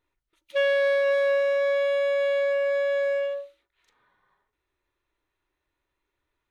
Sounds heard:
wind instrument and woodwind instrument, musical instrument, music